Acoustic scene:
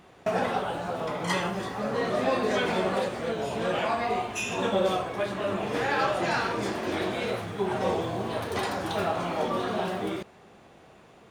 crowded indoor